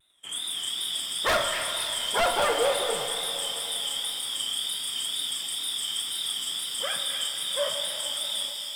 20160719 barking.night.56
Medium-sized dogs barking from various distances and angles. Crickets in background. Recorded near Madrigal de la Vera (Cáceres Province, Spain) using Audiotechnica BP4025 > Shure FP24 preamp > Tascam DR-60D MkII recorder.
barking, country, dogs, farm, field-recording, nature, night, summer